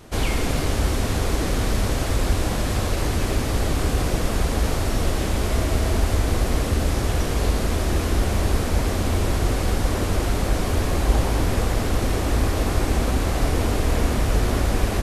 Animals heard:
Baltimore Oriole